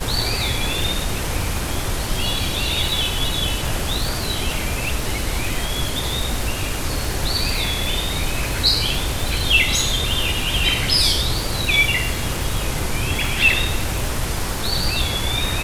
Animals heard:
Eastern Wood-Pewee, Great Crested Flycatcher, Veery